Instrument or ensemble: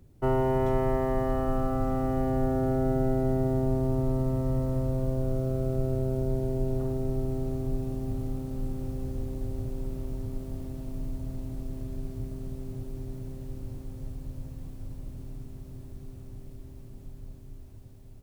grand piano